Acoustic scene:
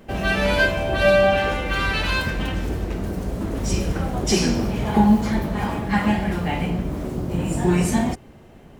subway station